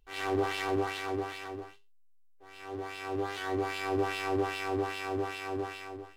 Retro Random Sound 06
electric wah wah wave with sounds in between.
Thank you for the effort.
old, electricity, original, 8bit, cool, computer, sample, woosh, effect, sound, retro, wave, tune, school